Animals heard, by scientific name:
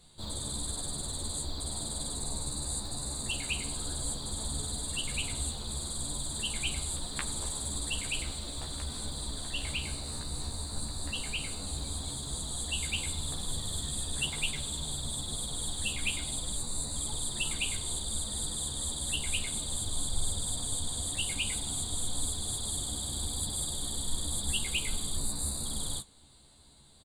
Atrapsalta furcilla